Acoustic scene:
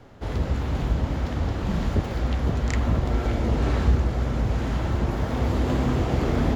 street